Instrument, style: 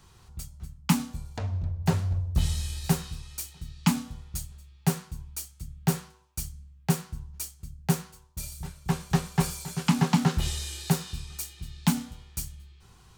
drum kit, rock